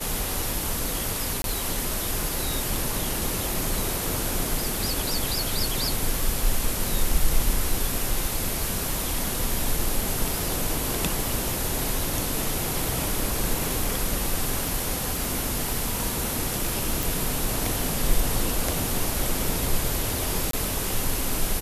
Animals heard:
Eurasian Skylark, Hawaii Amakihi